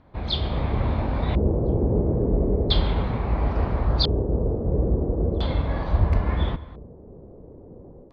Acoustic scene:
residential area